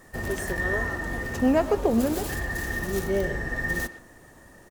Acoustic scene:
subway